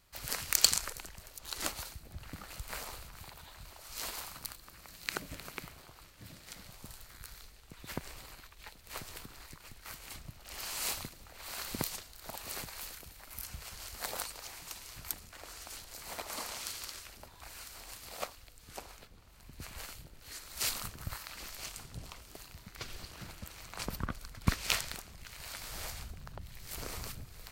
Walking through grass
A person walks through dry grass in the countryside. Recorded with a Rode NTG mic and Zoom H6 recorder.
countryside, walking, field-recording, tall, crushing, rural, grass, feet, dry-grass